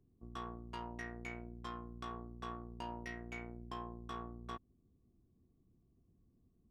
Some recordings using my modular synth (with Mungo W0 in the core)
Analog, Synth